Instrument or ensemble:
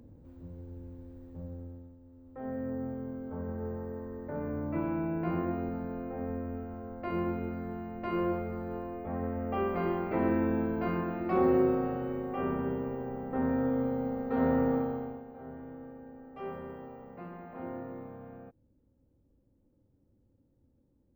solo piano